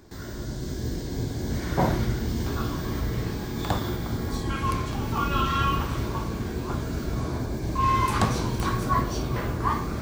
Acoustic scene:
elevator